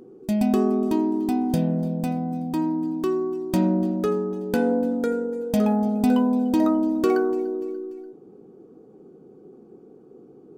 Pretty Pluck Sound
Made on FL5 back in 2005 for one of my first rap beats.. used a pluck instrument on FL5 to create this loop . Has a harmony on the second time around on a higher octave.
Beautiful, Emotion, Emotional, FL5, Fruity, Good, Hip, HipHop, Hop, Loops, Pluck, Pretty, Rap, Sound